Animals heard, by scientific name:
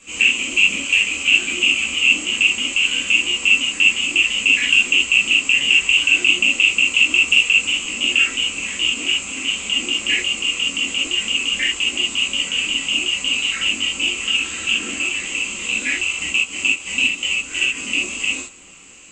Boana bischoffi, Leptodactylus latrans, Scinax perereca, Sphaenorhynchus surdus